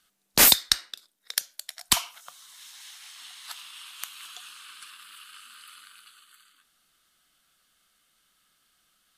coke can open 1
Clean recordings of opening cans of Coke recorded with a 5th-gen iPod touch.
As I remember rightly this is a can of Diet Coke- perhaps held a bit too close to the mic...
pop, open